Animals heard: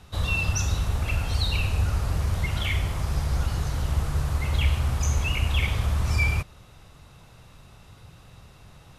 Gray Catbird